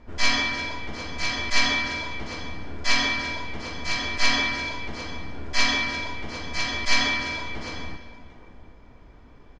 PONCHON Alix 2016 2017 BellTower
Production Step :
This sound is from a sound recording of a key hiting an iron bar.
I take just one sound from my reccording and copy/paste in a new track. I amplify the sound and do a low pass filter. I copy paste my track and create another one just above. I move this new track for create a gap between the two tracks. On the second track I supress some of the beat for create a rythm. On the second track i change the pitch, for making a sound more high-pitched.
Description :
This sound looks like the ring of a bell tower. The rythm change every two bars who makes him unique and not settled. This sound is, for me, a reference of the track begining of dark techno music.
Typologie de Schaeffer :
Masse: Nodal
Timbre harmonique: Eclatant
Grain: Résonnance
Allure: Mécanique
Dynamique: Ronde
Profil Mélodique: Ascendant puis descendant
Profil de Masse: Dilatation